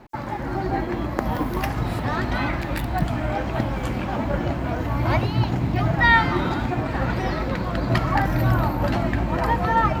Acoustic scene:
park